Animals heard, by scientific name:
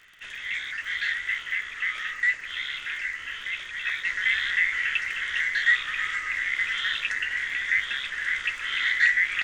Boana bischoffi, Dendropsophus nahdereri, Scinax perereca, Sphaenorhynchus surdus